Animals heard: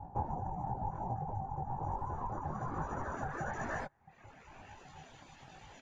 Buff-throated Woodcreeper